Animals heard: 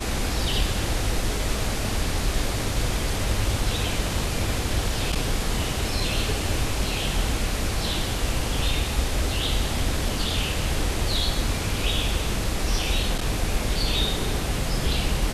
Red-eyed Vireo